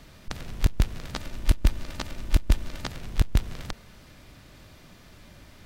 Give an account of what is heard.
hiss of a needle on an old record